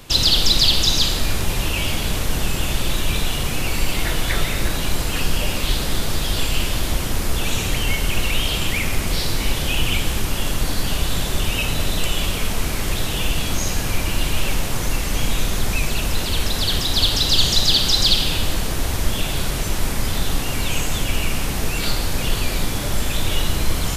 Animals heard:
Brown Creeper, Eastern Wood pewee, Ovenbird, Red-eyed Vireo, Rose-breasted Grosbeak